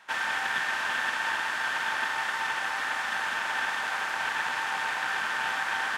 Part of assortment of sounds made with my modular synth and effects.
soundscape, drone, pad, ambient, atmosphere, dark